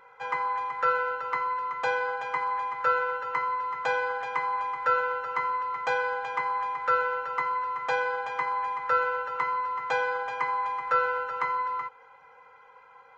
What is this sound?
simple piano electronic sample